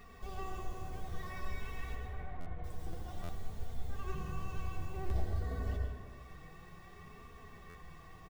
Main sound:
mosquito